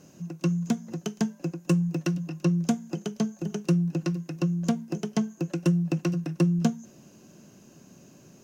DARK CONES Guitar2
A collection of samples/loops intended for personal and commercial music production. All compositions where written and performed by Chris S. Bacon on Home Sick Recordings. Take things, shake things, make things.
samples, sounds, drums, guitar, free, acoustic-guitar, drum-beat, rock, Indie-folk, Folk, bass, loops, vocal-loops, piano, percussion, acapella, harmony, beat, loop, indie, voice, synth, original-music, melody, whistle, looping